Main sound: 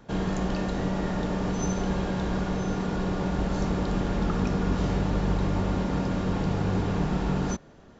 pump